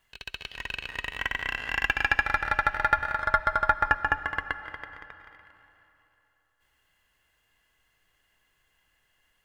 Electro stone 4
abstract, Alien, design, digital, effect, electric, Electronic, freaky, future, Futuristic, Futuristic-Machines, fx, lo-fi, loop, Mechanical, Noise, peb, sci-fi, sfx, sound, sound-design, sounddesign, soundeffect, Space, Spacecraft, Stone, strange, UFO, weird